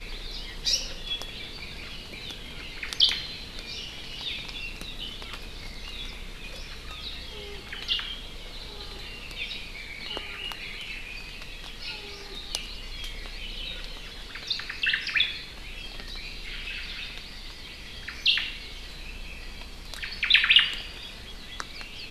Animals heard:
Hawaii Amakihi, Omao, Red-billed Leiothrix